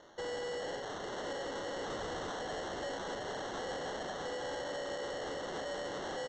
Ambient recording of a ride on an old bus (1997 New Flyer D40LF).
For the first minute or so the bus is just idling, waiting at the stop. Bus' windows rattle a little with the vibration of the engine. Then, the doors close and the bus gets underway. Engine makes a distinctive groaning sound, and the kick of the transmission shifting is clearly audible; this bus' transmission has seen better days.
Passengers board at 1:45; bus gets underway again.
Bus hits a couple potholes starting at 2:40; whole bus structure rattles loudly.
At 4:00, bus stops. Doors open; passengers board. Doors close; bus gets underway again.
Bus hits a BIG pothole at 4:55.